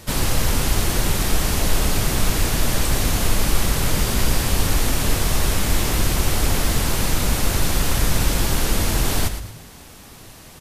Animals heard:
Black-throated Green Warbler